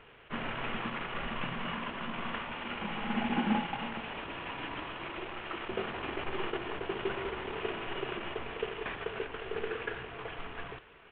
Water Faucet 1
dental, hygiene, water, cleaning